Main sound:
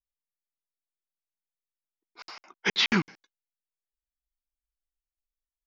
sneeze